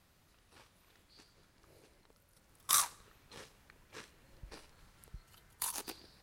chip bite 2
biting a chip
bite, chew, chips, crunch, crunching, eat, eating, food, OWI